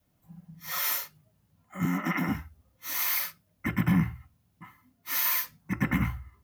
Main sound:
sniff